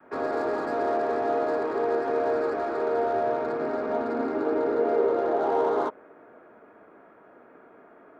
Analogue Pt1 24-1
yet another mid frequency bandpassed setting with the slow LFO of the RS3, very subtle Ringmod and modulated analog delay, working more as a chorus than delay.
ambient, prophet08, rs3, string-pad